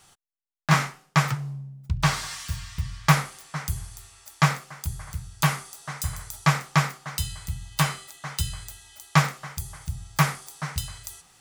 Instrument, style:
drum kit, latin